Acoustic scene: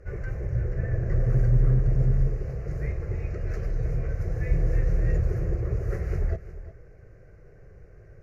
bus